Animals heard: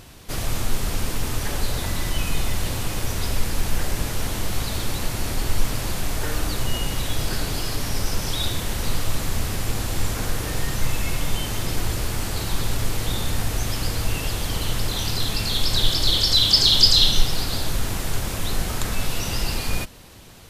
American Goldfinch, Blue-headed Vireo, Hermit Thrush, Northern Parula, Ovenbird, Red-winged Blackbird, Scarlet Tanager